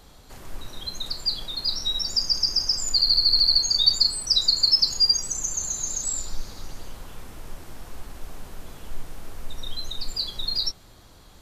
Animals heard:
Black-throated Blue Warbler, Winter Wren